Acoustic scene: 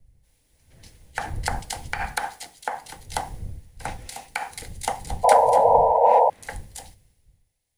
kitchen